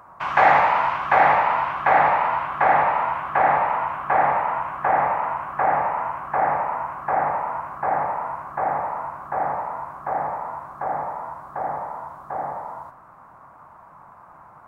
long delayed hit
reggae, delay, send, dub, return, echo, 20-seconds